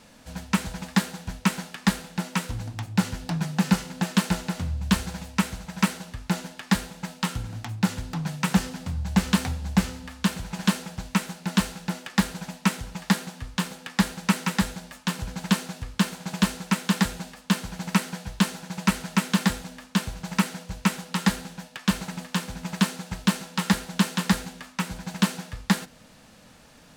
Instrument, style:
drum kit, neworleans